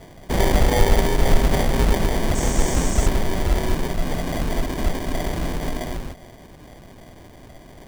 engine3 down
A machine decelerating. A whine stutters and drops revealing the engine noise underneath.
accelerating, decelerating, engine, hum, machine, slowing, slowing-down, train